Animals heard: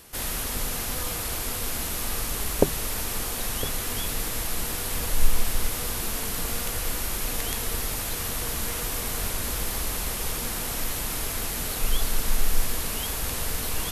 House Finch